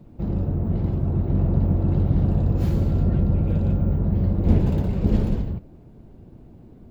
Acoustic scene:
bus